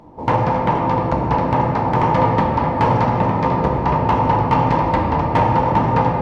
beat variations, three drums, own designs
drum, experimental, prototypes